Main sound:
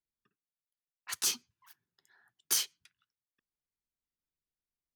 sneeze